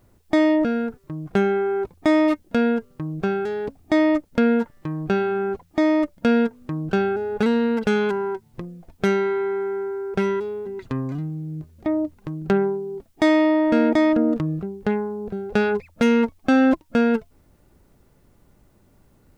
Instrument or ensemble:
acoustic guitar